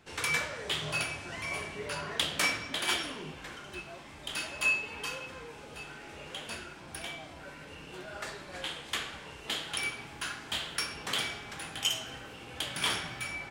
Four people playing air hockey in the arcade zone in aiport. Distant version. Some human speech. Loud noise of arcade machines.
This recording was made in Manchester Airport, UK as a part of my project for Location Sound module in Leeds Beckett University.